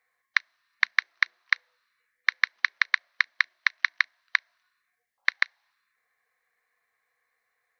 Typing sounds on iphone
message, cell, iphone, text, sms, phone, mobile, typing, telephone